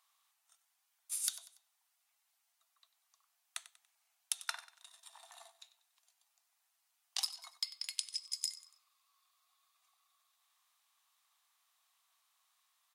Bottle Cap Pop
The sound of the cap being pried off of a beer bottle.
pop, cap, open, beer, bottle